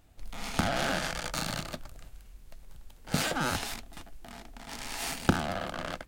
knakande trä 1
Creaking some tree. Recorded with Zoom H4.
crackling, tree